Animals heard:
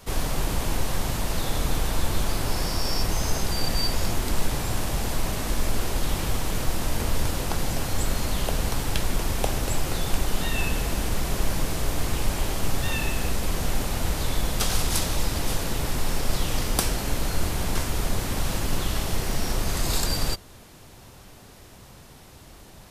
Black-throated Green Warbler, Blue Jay